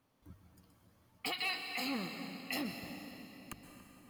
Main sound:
throat clearing